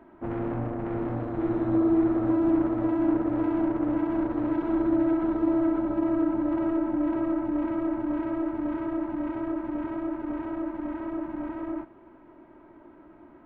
More ambient ghost sounds